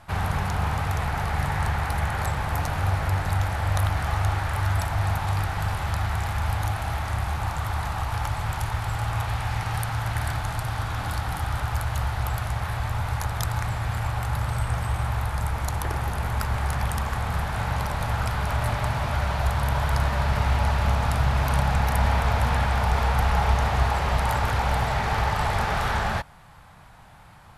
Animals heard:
Tufted Titmouse, unidentified bird